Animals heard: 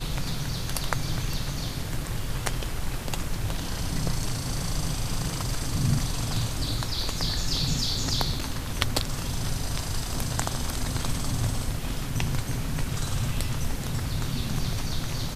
Ovenbird, Red Squirrel, Red-eyed Vireo